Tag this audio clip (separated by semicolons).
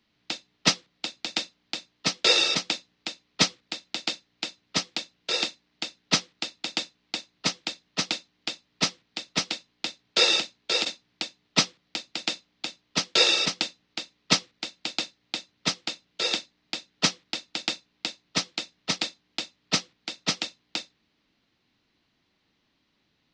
76; hat; sample; lofi; BPM; drums; Loop; pack; Hi; hiphop; chill; Loops; funky; drum; music; samples